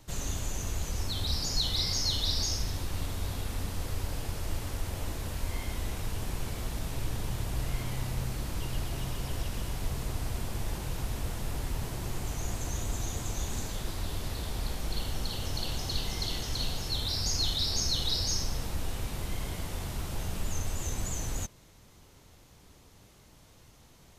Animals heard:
Black-and-white Warbler, Blue Jay, Common Yellowthroat, Ovenbird